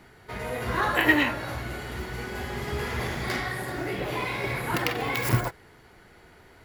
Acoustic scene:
crowded indoor